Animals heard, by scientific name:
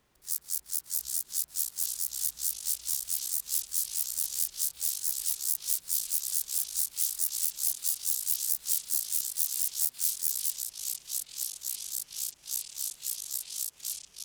Chorthippus vagans